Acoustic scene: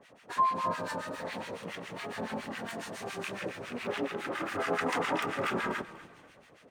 cafe